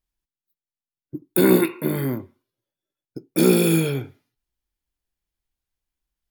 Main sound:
throat clearing